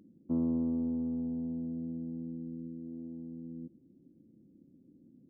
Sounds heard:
acoustic guitar, guitar, plucked string instrument, musical instrument, music